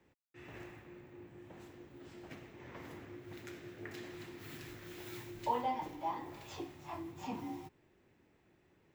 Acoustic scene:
elevator